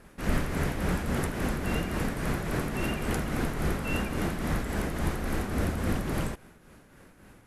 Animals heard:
Tufted Titmouse